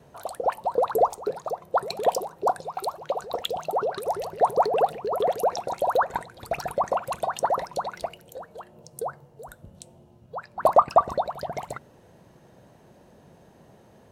running water bubbles-02
many bubbles made with air-filled bottle
under water of a sink
this one has smaller and continuous bubbles
recorded with sony MD recorder and stereo microphone
bubbles, environmental-sounds-research, running